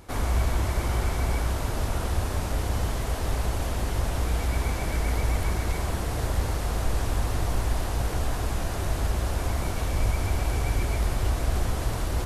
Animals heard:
White-breasted Nuthatch